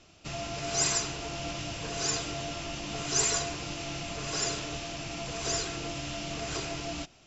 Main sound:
slide rail